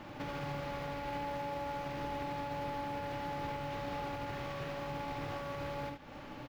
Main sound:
fan